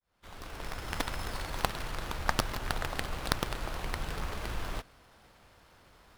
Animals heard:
Black-throated Green Warbler